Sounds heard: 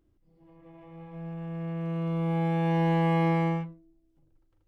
bowed string instrument, musical instrument, music